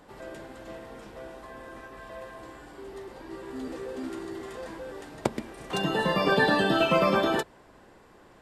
WOF slots2
Casino background noises, slot machine noises, clicking,
clicking, background, noises, slot, Casino, machine